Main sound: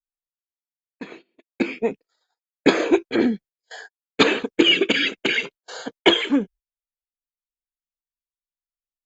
cough